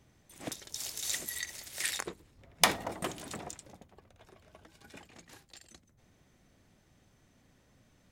Debris Sifting Dry